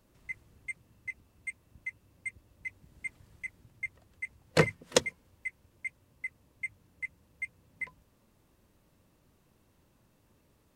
car alarm lights switched on beeps 2
I switched on the car alarm lights. A beeping sound can be heard. Another one.
Recorded with Edirol R-1 & Sennheiser ME66.
alarm, alarmlights, alert, beeping, beeps, blinking, car, direction, light, lights